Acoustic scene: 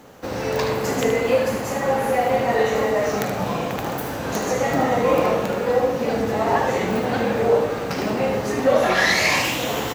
cafe